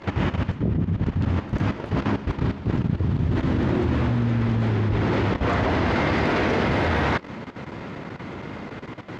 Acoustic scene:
street